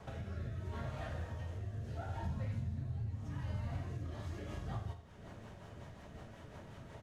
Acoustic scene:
restaurant